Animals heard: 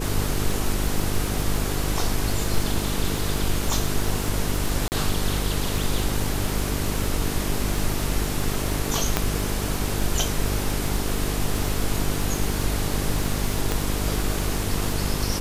Northern Parula, Northern Waterthrush